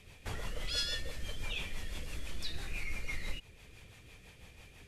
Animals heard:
Hawaii Amakihi, Red-billed Leiothrix